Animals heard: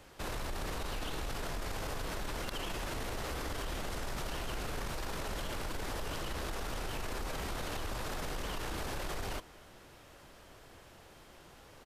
Red-eyed Vireo